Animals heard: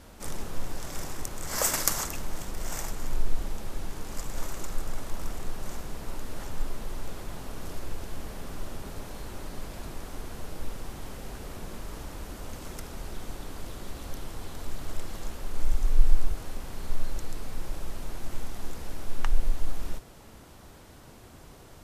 Black-throated Blue Warbler, Ovenbird